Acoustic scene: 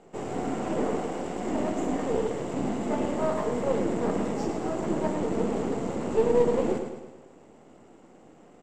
subway